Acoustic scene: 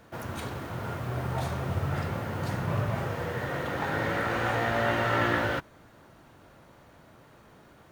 residential area